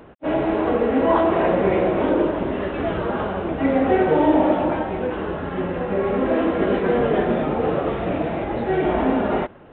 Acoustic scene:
crowded indoor